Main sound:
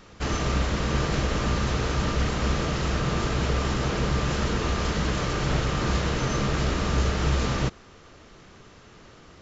fan